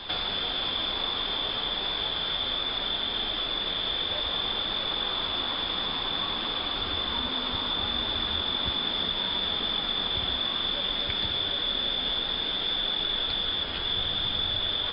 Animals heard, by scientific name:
Uromenus brevicollis